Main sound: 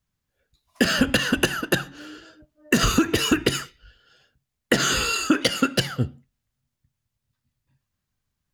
cough